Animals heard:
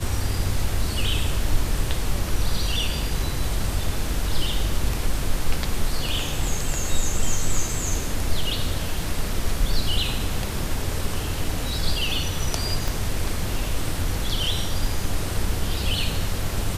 Black-and-white Warbler, Black-throated Green Warbler, Hermit Thrush, Red-eyed Vireo